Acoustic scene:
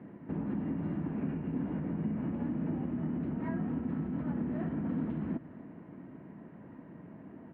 subway